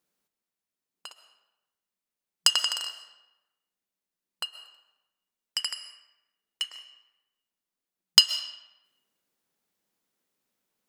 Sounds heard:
chink and clink, glass